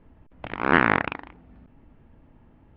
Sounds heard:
fart